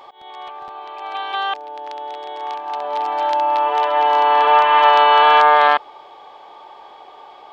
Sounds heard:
guitar, plucked string instrument, musical instrument, music